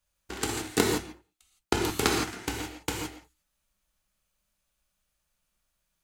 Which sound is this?
delphis ICE DICES LOOP #130-1
PLAY WITH ICE DICES SHAKE IN A STORAGE BIN! RECORD WITH THE STUDIO PROJECTS MICROPHONES S4 INTO STEINBERG CUBASE 4.1 EDITING WITH WAVELAB 6.1... NO EFFECTS WHERE USED. ...SOUNDCARD MOTU TRAVELER...